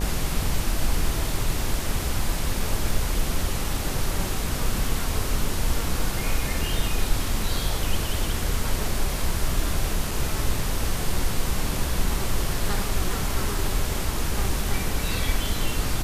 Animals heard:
Purple Finch, Swainson's Thrush